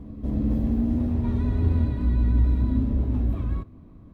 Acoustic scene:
car